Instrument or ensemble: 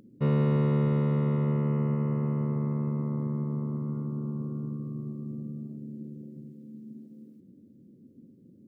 harpsichord